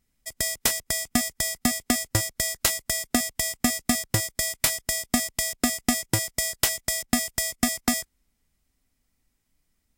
The electronic cha-cha rhythm from a MusiTech MK-3001 keyboard. Recorded through a Roland M-120 line-mixer.